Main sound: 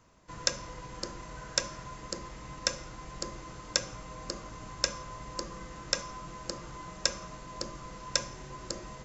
valve